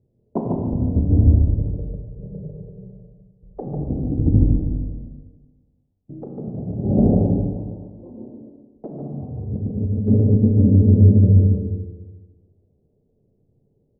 Wild Impact
audio, boom, design, game, hit, impact, magic, rpg, thud